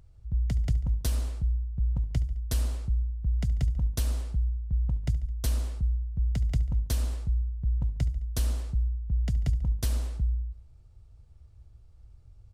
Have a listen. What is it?
Drum loop 1
Tempo is 82. Used these in a personal project. Made with CausticOSX.
rhythm, dubstep, beat, drum-loop, percussion-loop, rubbish, quantized, sticks, groovy, loop, garbage, drum, percs, trance, improvised, tamax